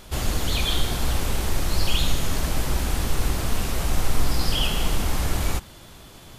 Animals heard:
Red-eyed Vireo